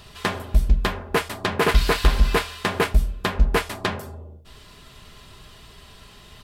100 BPM Insistant drum fill 2 mix
Fill for Frenetic Brush Beat 100 BPM Created with DP & MACH 5
frenetic, fill, beat, 100